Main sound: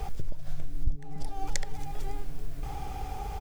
mosquito